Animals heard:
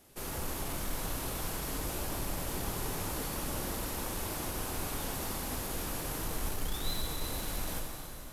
Hawaii Amakihi